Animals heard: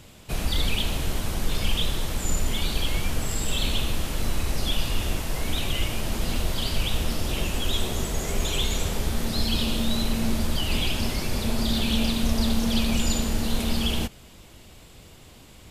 Black-and-white Warbler, Brown Creeper, Eastern Wood pewee, Ovenbird, Red-eyed Vireo, Tufted Titmouse, Yellow-rumped Warbler